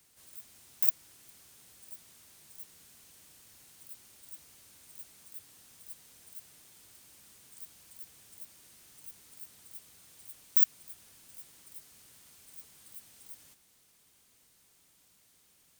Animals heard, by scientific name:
Poecilimon zimmeri